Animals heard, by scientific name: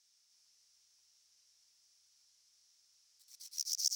Pseudochorthippus montanus